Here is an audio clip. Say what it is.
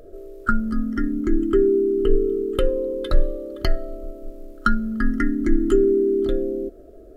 Kalimba wooden
acoustic, wooden